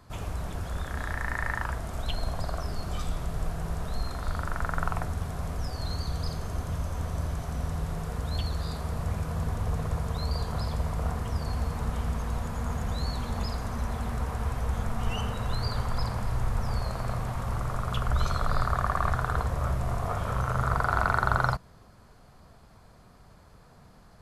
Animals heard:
Common Grackle, Eastern Phoebe, unidentified bird